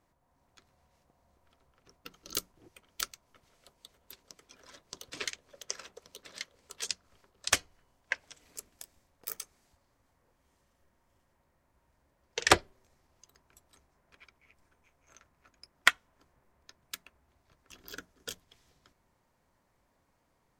unlocking the safety frontdoor with keys needs more than one turn. then closing and locking it again. the second unlock has a pause before the mechanism finally unlocks the door. at the end the door is getting locked from the inside with keys